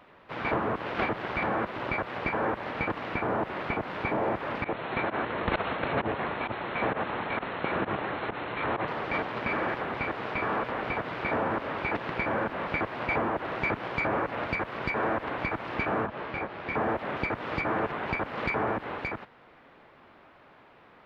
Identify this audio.
digital pulse 7mhz
A repeating pulse from a shortwave radio broadcast between 7-8 MHz. The frequency of the pulse is around 1000Hz with a noise component.
atmospheric, digital, electronic, noise, radio, shortwave, static